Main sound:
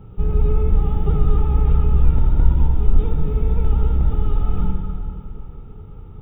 mosquito